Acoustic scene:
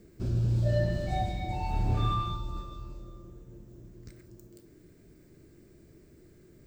elevator